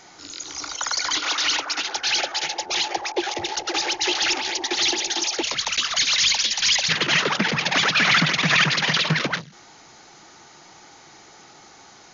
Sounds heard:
insect, wild animals, animal